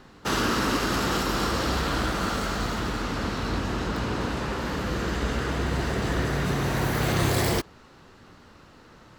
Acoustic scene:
street